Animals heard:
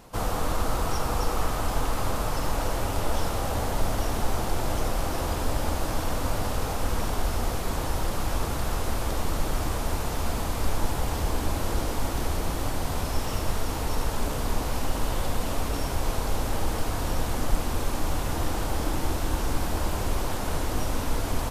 Red Squirrel